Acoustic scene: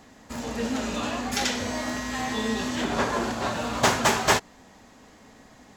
cafe